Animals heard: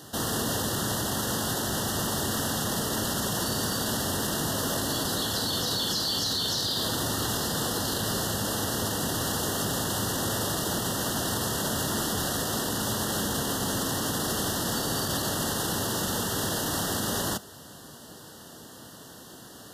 Black-throated Green Warbler, Ovenbird